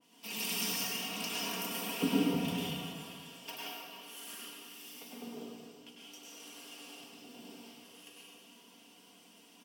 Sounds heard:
running water